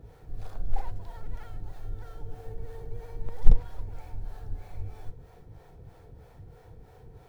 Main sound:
mosquito